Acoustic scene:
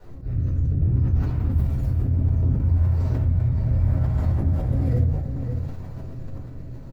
residential area